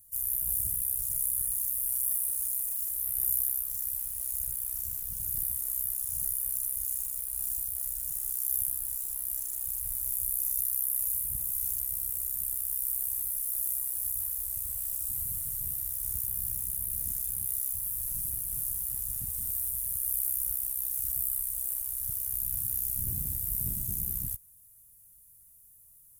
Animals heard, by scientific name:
Gampsocleis glabra